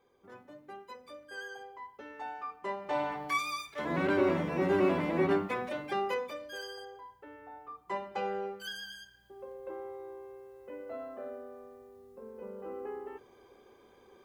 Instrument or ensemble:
accompanied violin